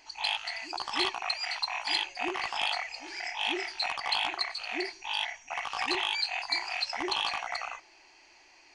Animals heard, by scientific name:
Boana raniceps, Dendropsophus minutus, Dendropsophus nanus, Leptodactylus fuscus, Leptodactylus labyrinthicus, Scinax fuscovarius